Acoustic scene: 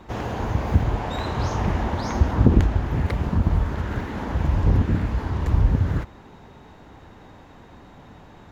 street